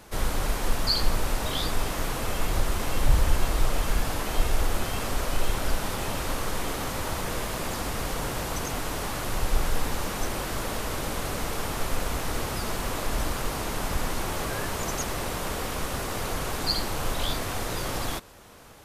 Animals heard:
Dusky Flycatcher, Red-breasted Nuthatch